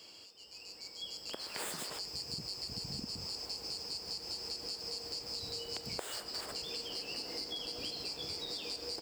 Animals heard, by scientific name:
Cicada orni